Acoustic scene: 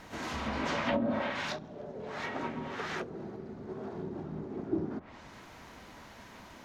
restroom